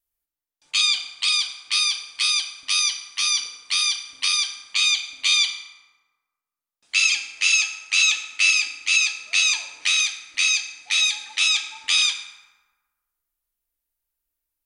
quero-quero
South american, south brazilian bird.
South, bird, brazilian